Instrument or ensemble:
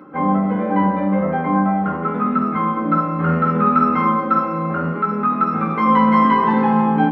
solo piano